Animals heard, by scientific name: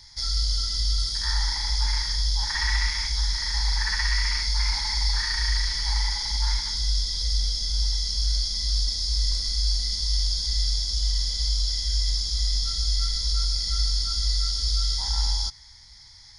Boana albopunctata